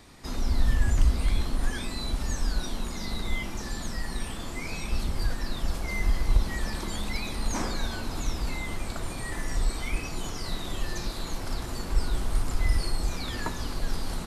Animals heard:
Rufous-collared Sparrow, Yellow-backed Oriole